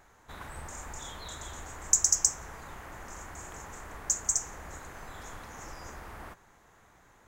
Just a short clip of a Robin making different noises and singing a little tune.
Recorded with 2 Sennheiser ME 64/K6 microphones, the beachtek DXA-10 preamplifier, a Sony Dat recorder TCD-D8 with the SBM device.
scotland, stereo, robin, birds, field-recording, bird